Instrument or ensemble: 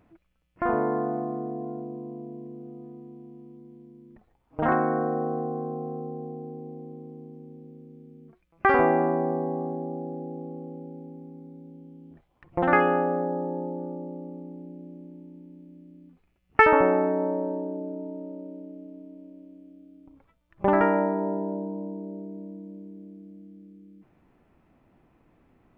electric guitar